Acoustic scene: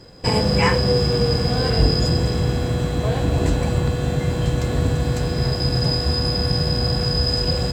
subway